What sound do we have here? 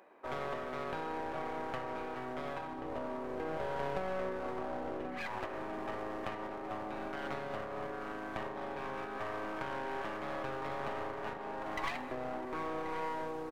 GaragePhaseShifter Guitar1
My fender telecaster going through a home-made 8-stage phase shifter. Very messy circuit, but i like the dirty noisy sound.
analog, dirty, phaser